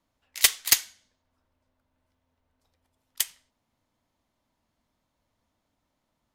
shotgun rack
Racking and dry-firing of my Mossberg 590a1
gun, rack, reload, shotgun